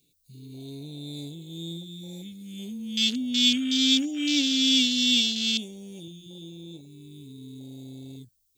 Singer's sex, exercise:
male, scales